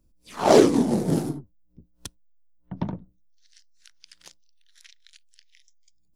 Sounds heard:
packing tape and duct tape, domestic sounds and home sounds